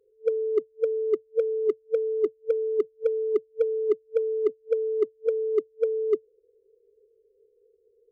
QUIQUEMPOIS Justine 2016 2017 spaceCarBlinker
This is the sound of a space car blinker (can also sound like an alarm). In Audacity I first generated a sound
(Sinusoid, 440 Hz, amplitude: 0,8), then I added a "wahwah" to make it sound like a blinker, then I added a "tempo change" effect to make it more close to the real blinker tempo.
alarm, blinker, car, drive, driving, futurist, space-car, space-car-blinker, vehicle